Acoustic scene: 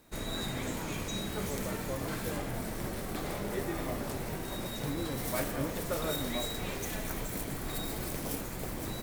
subway station